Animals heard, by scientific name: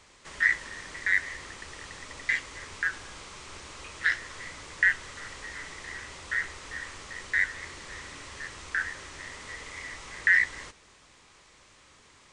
Boana bischoffi